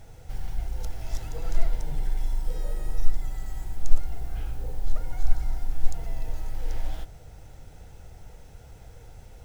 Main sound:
mosquito